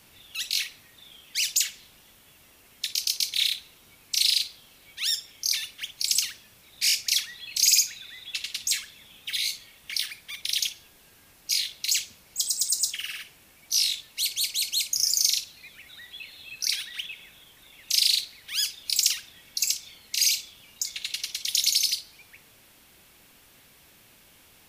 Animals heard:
White-browed Robin-Chat, White-browed Sparrow-Weaver